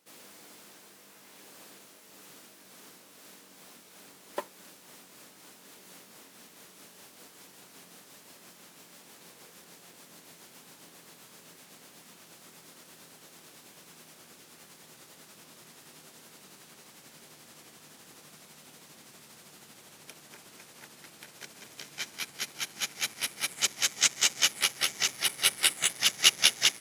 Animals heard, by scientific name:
Gomphocerus sibiricus